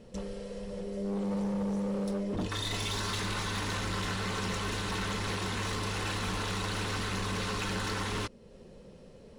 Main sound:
washing machine